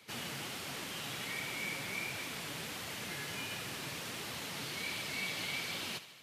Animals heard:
Ovenbird, Tufted Titmouse, Wood Thrush